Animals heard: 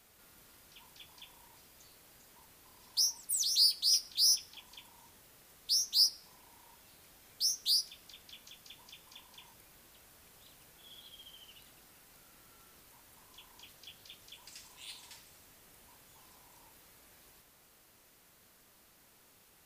Baglafecht Weaver, Gray-backed Camaroptera, Slate-colored Boubou